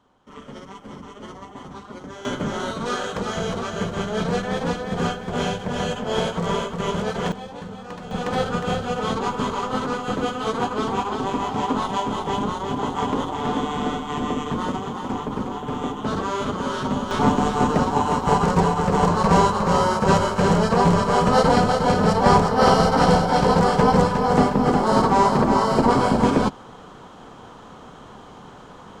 Evening entertainment aboard starship Enterprise. Drum and mouth harmonica.
Space, music, spaceship, entertainment, Enterprise